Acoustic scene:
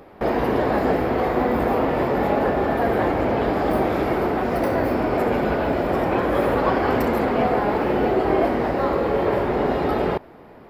crowded indoor